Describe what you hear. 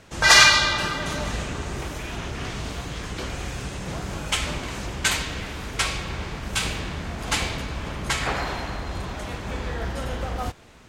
Moscow construction site amb (stereo MS decoded)
Evening ambience at the huge construction site in Moscow, Russia.
MS stereo recording made with Sennheiser MKH-418S & Sound Devices 788T - decoded to plain stereo.
ambience, build, builders, building, city, constructing, construction, construction-site, drilling, hammer, Moscow, noise, Russia, Russian, vehicles, work, worker, workers